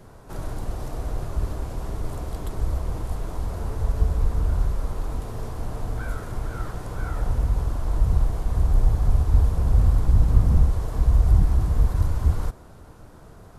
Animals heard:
American Crow